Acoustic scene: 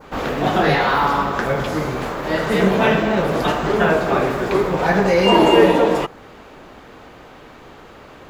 subway station